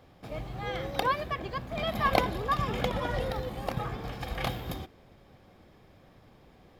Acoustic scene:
park